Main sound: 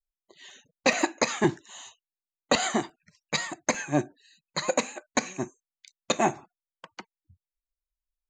cough